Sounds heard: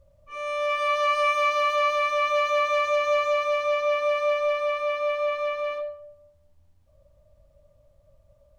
bowed string instrument, musical instrument, music